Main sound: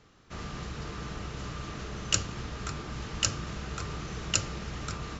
valve